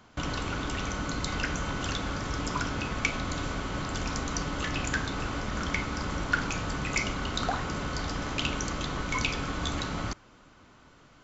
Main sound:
pump